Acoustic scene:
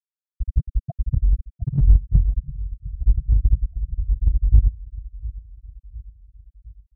subway station